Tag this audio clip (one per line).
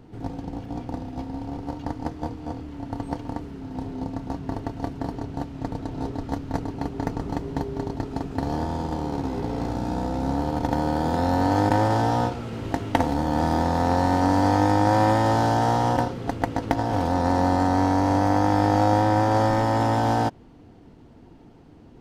exhaust
field-recording
motorcycle
on-board
taxi
Thailand
tuk
various